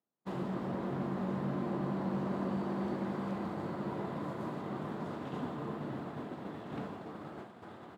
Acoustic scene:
bus